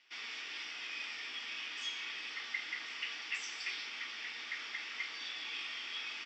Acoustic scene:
park